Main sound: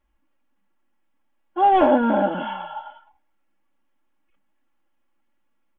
sigh